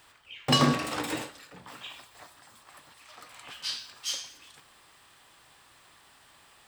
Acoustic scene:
kitchen